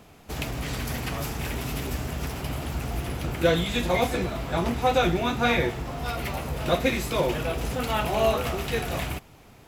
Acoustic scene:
crowded indoor